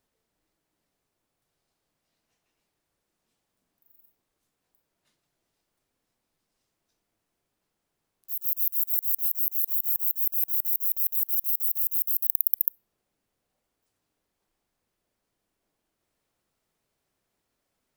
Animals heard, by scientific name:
Platycleis affinis